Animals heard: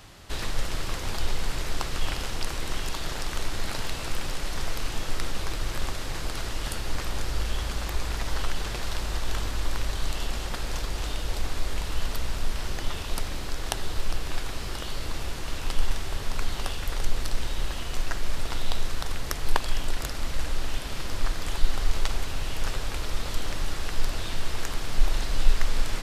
Red-eyed Vireo